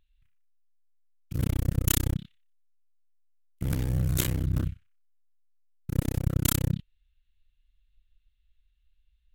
Wide growling reese
Weird sounding and really wide growl-ish thing
bass, distorted